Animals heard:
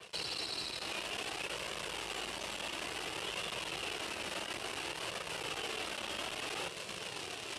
Blackburnian Warbler, Pine Warbler, Red-eyed Vireo